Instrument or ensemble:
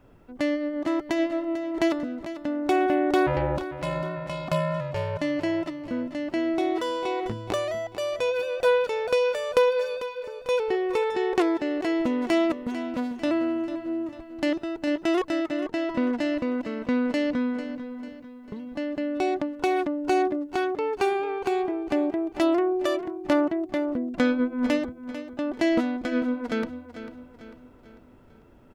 acoustic guitar